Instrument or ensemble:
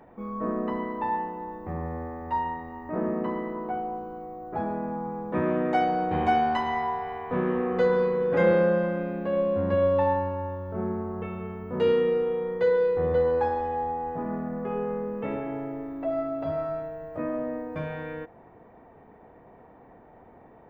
solo piano